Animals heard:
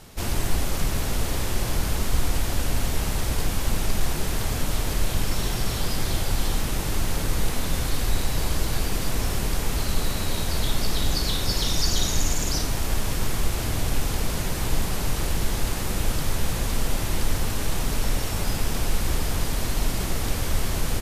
Black-throated Green Warbler, Northern Parula, Ovenbird, Winter Wren